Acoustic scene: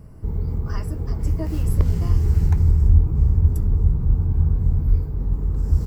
car